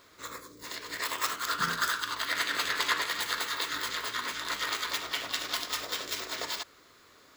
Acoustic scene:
restroom